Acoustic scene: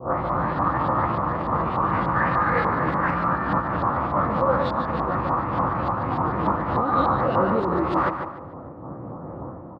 park